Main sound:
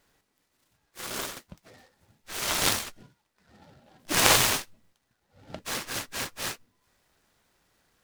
sniff